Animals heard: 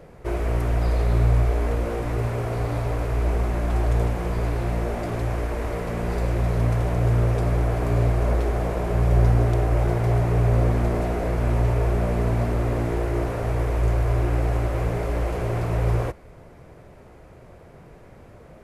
American Goldfinch